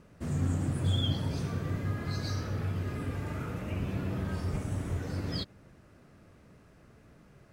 Morning Ambience city
One minute of ambience of a quiet city, some cars, birds and people.
Ambience, Morning, quiet